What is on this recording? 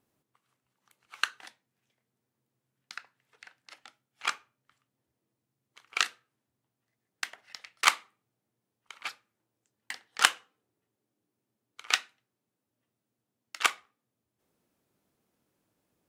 drawing a Glock 17 from its kydex holster, and re-holstering it.